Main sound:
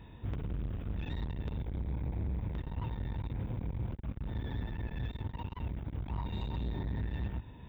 mosquito